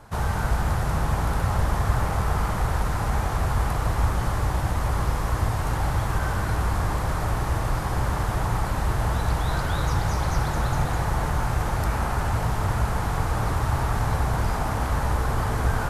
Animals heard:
American Goldfinch